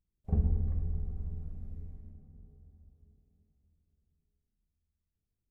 Deep Metal Hit 2
A deep and dark metallic hit.
This is a recording of hitting a metallic heater with a wooden mallet. It was then run through EQ to boost the low frequencies and a lot of reverb was added to make it more atmospheric.
Suitable for e.g. horror films and games.
Microphone: Beyerdynamic MCE 530
Post-Production: EQ, Reverb
bang, cinematic, creepy, dark, deep, hit, horror, scary, spooky, suspense